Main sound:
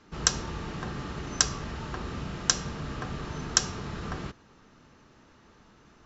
valve